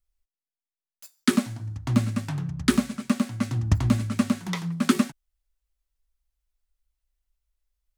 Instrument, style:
drum kit, rock